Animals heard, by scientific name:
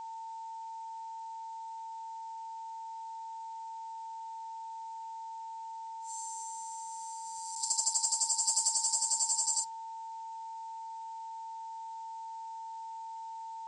Lyristes plebejus